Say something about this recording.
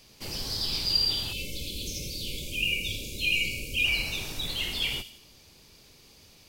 140809 FrybgWb Forest Evening R
Evening in the forest above the German town of Freyburg on Unstrut, located in the valley between a vineyard and Neuenburg Castle.
Natural sounds abound: birds singing, insects, wind in trees and creaking branches, with a very nice "forresty" reverb.
The recorder is located at the bottom of the valley, facing towards the town, which, however, is no longer audible this deep in the forest.
These are the REAR channels of a 4ch surround recording.
Recording conducted with a Zoom H2, mic's set to 120° dispersion.
4ch, ambiance, ambience, ambient, atmosphere, birds, field-recording, forest, rural, summer, surround, Unstrut, vineyard